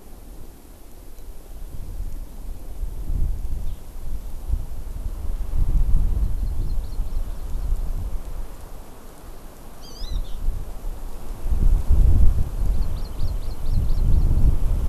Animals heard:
Hawaii Amakihi